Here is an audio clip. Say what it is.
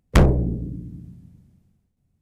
Mono samples of a small children's drum set recorded with 3 different "sticks". One is plastic with a blue rubber tip that came with a drum machine. One is a heavy green plastic stick from a previous toy drum. The third stick used is a thinner brown plastic one.
Drum consists of a bass drum (recorded using the kick pedal and the other 3 sticks), 2 different sized "tom" drums, and a cheesy cymbal that uses rattling rivets for an interesting effect.
Recorded with Olympus digital unit, inside and outside of each drum with various but minimal EQ and volume processing to make them usable. File names indicate the drum and stick used in each sample.